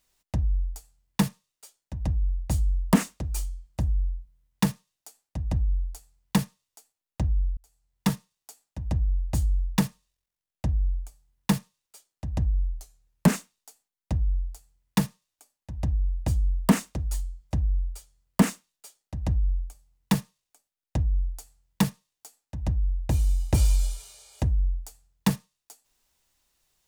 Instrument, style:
drum kit, hiphop